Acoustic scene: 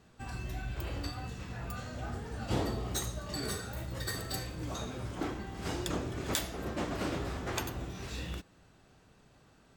restaurant